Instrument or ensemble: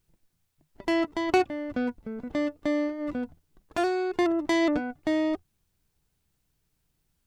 acoustic guitar